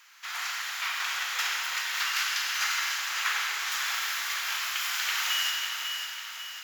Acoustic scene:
subway station